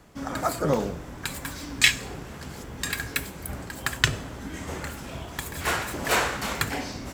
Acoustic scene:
restaurant